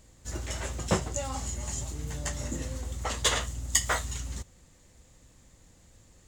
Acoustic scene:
restaurant